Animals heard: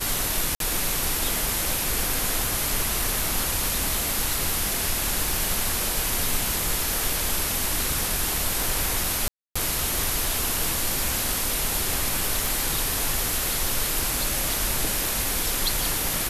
House Finch